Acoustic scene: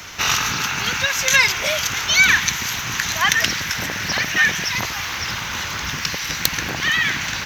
street